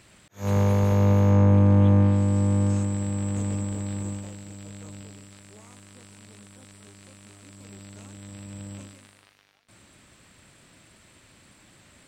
some "natural" and due to hardware used radio interferences